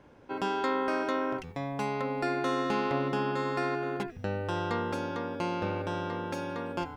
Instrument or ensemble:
acoustic guitar